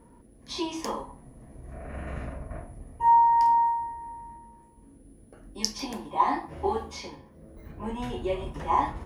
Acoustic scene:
elevator